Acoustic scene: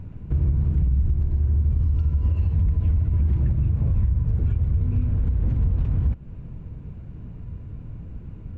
car